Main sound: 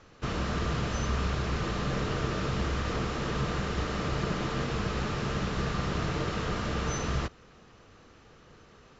fan